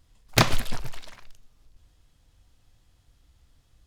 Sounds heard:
splash and splatter, liquid